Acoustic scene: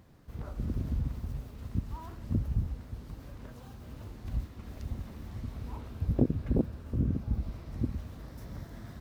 residential area